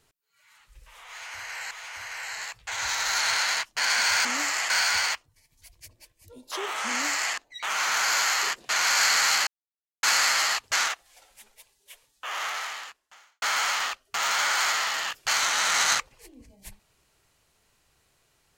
This is the voice of a 3 week old cockatiel going crazy because I picked him up.
baby-bird, bird, cockatiel, field-recording, scream, screech